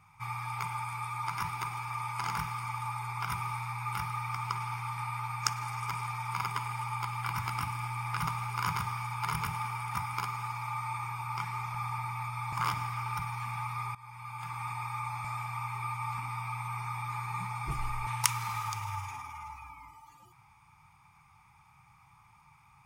ExcelStor Ganymede - 7200rpm - FDB
An ExcelStor hard drive manufactured in 2004 close up; spin up, writing, spin down.This drive has 1 platter.
(ExcelStor J680)
disk, drive, excelstor, hard, hdd, machine, motor, rattle